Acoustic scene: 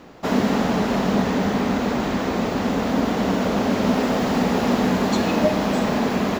subway station